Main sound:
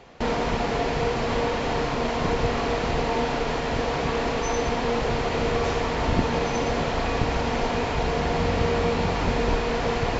fan